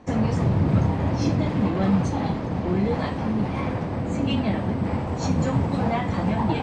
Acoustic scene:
bus